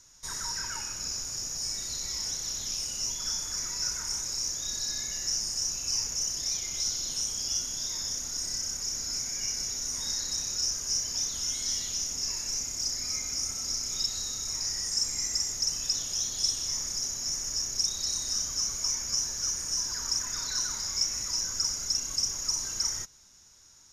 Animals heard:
Barred Forest-Falcon, Cinereous Tinamou, Dusky-capped Greenlet, Fasciated Antshrike, Hauxwell's Thrush, Little Tinamou, Piratic Flycatcher, Thrush-like Wren